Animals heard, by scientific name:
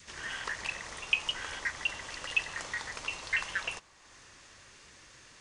Boana bischoffi, Elachistocleis bicolor, Scinax perereca, Sphaenorhynchus surdus